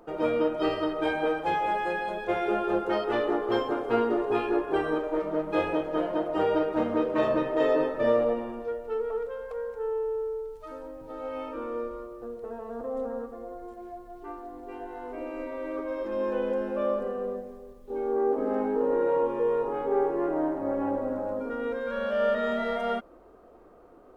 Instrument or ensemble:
wind octet